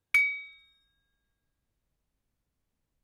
Sample pack of an Indonesian toy gamelan metallophone recorded with Zoom H1.
metallophone, metallic, hit, percussive, metal, percussion, gamelan